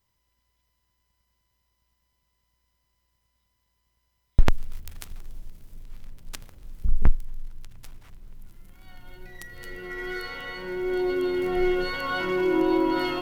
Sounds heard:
crackle